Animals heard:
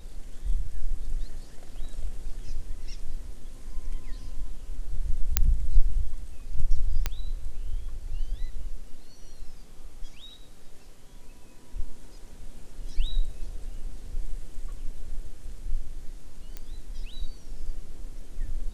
Hawaii Amakihi, Northern Cardinal